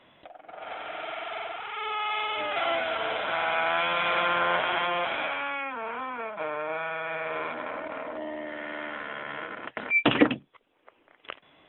door creak
A very long door-creak. Not a very good sound quality as being recorded with my cell phone.
close, lock